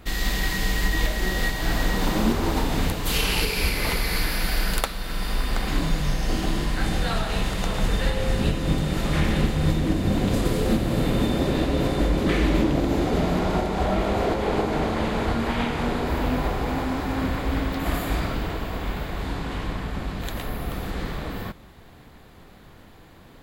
Monument - Mind the gap